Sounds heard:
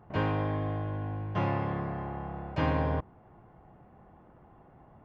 piano, keyboard (musical), musical instrument, music